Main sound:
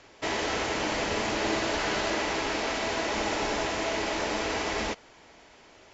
fan